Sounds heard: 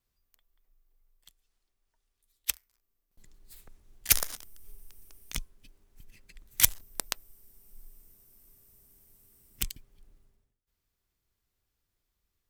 fire